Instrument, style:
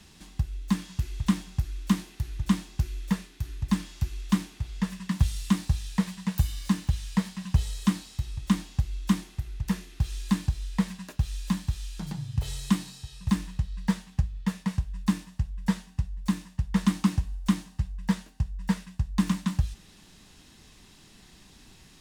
drum kit, rock